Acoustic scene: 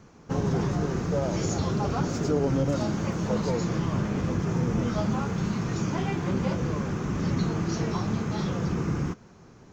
subway